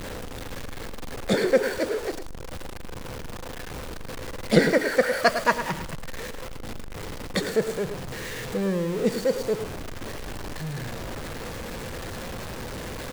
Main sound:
cough